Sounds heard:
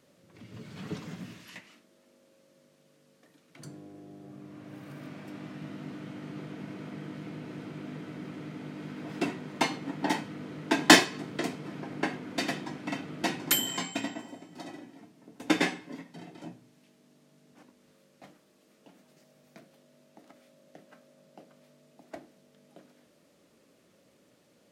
cutlery dishes, footsteps, microwave, wardrobe drawer open close